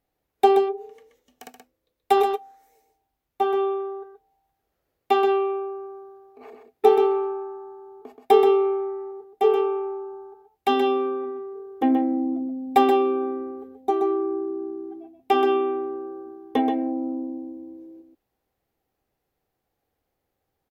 playing around and strumming a ukelele
field-recording, music, ukelele